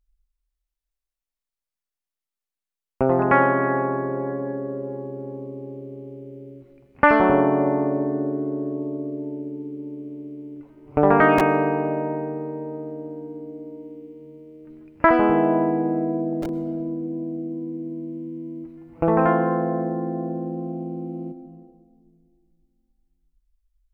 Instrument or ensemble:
electric guitar